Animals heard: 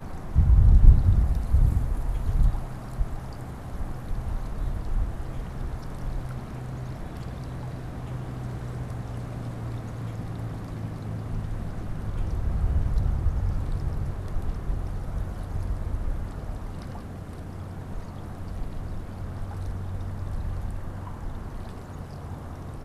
Common Grackle